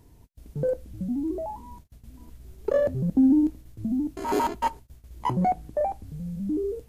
Computer Noises Creep
Created by reversing and forwarding through a Sony Vegas audio file.
audio, computer, digital, electronic, machine, robot